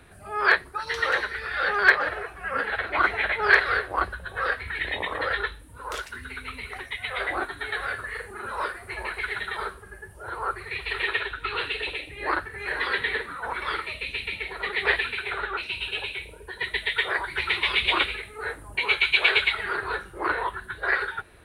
concert of frogs in a pond